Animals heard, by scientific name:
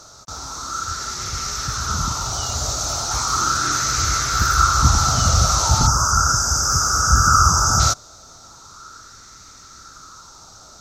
Magicicada septendecim